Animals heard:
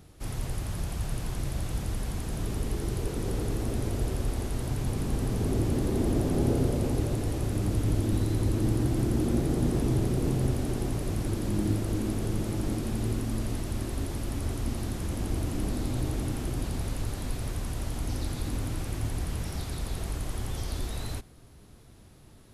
Eastern Wood-Pewee